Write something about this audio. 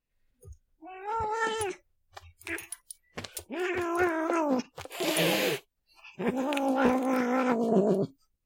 angry cat
don't worry she wasn't bothered too much to get this, my two cats just don't always get along very well
cat, growl, hiss, growling, hissing, animal, pet, feline, cats, cat-hissing, pets